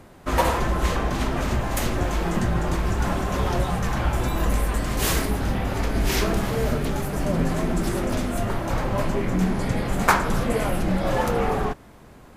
MGM Grand Las Vegas
A walk through a crowded MGM Grand Casino in Las Vegas at 2 am on a friday night. This recording begins by the crap tables where a group of lucky gamblers just hit it big. The walking tour continues past rows and rows of slot machines, card tables and finally back outside to valet parking. (Recorded 4/12/08)
casino, las-vegas, field-recording, mgm-grand